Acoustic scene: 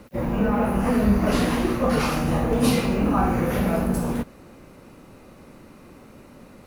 cafe